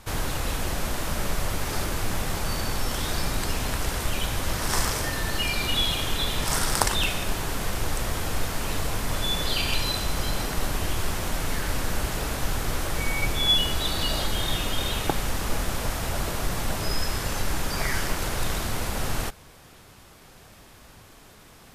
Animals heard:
Hermit Thrush, Red-eyed Vireo, Veery